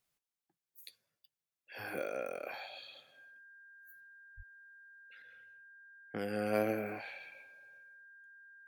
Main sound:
sigh